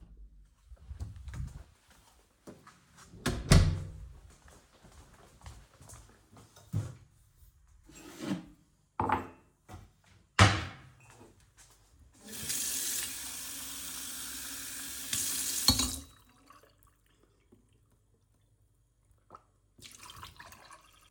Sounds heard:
door open close, running water